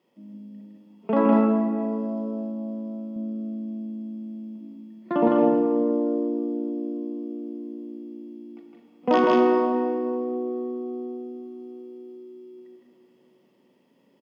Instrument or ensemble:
electric guitar